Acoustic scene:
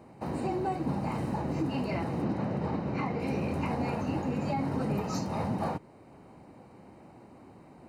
bus